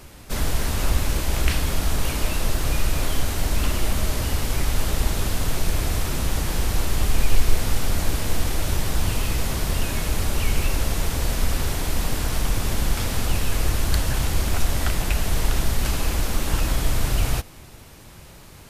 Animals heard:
American Robin